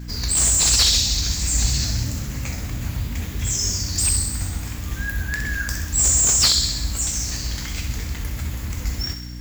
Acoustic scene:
park